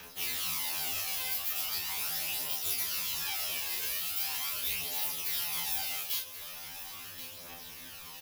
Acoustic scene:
kitchen